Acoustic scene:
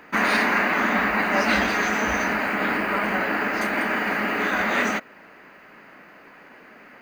bus